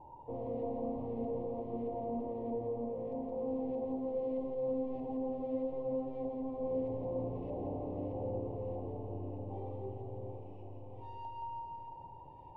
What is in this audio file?
Smooth, flowing synth pad sound.